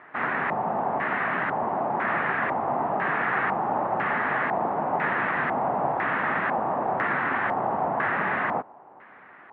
02.05.2017: noise of Niagara Falls (Horseshoe Falls) in Ontario, Canada.